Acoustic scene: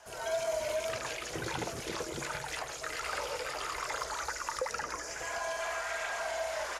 kitchen